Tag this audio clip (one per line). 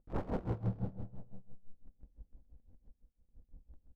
sci-fi
plasmagun
fire
shot
doom
gun
freedoom
weapon